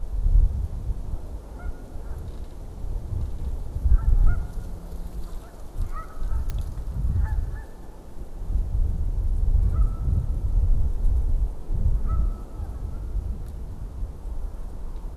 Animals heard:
Canada Goose